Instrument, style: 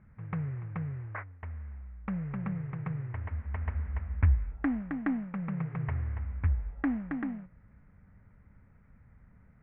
drum kit, rock